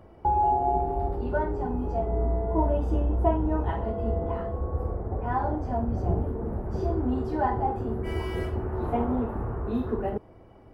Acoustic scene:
bus